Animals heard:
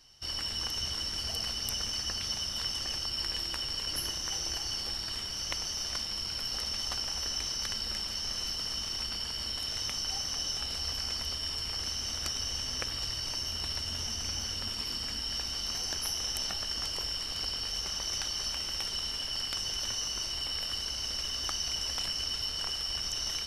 White-eared Ground-Sparrow